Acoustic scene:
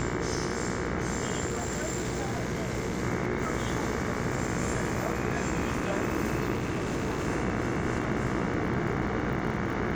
subway